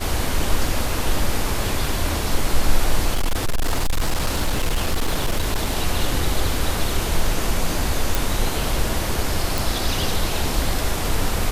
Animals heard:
Chestnut-sided Warbler, Eastern Wood pewee, Ovenbird